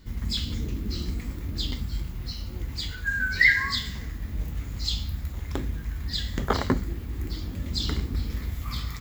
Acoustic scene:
park